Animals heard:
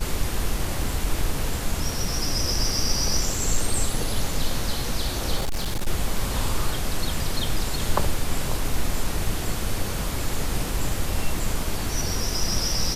Blackburnian Warbler, Ovenbird